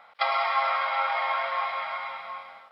MacPro Startup
startup, Macpro, signal